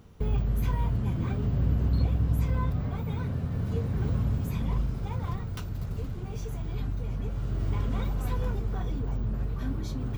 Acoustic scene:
bus